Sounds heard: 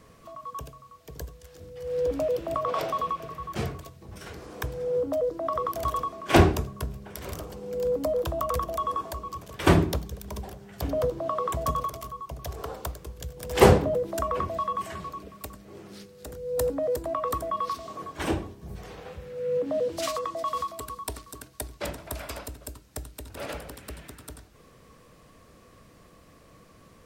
keyboard typing, phone ringing, wardrobe drawer open close